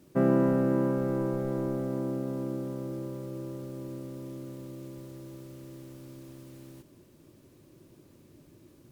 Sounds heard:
guitar, plucked string instrument, musical instrument, music